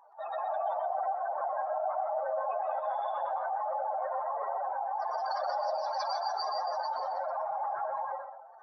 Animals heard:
Red-winged Blackbird, Swamp Sparrow